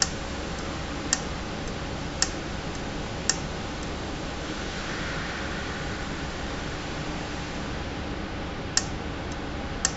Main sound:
valve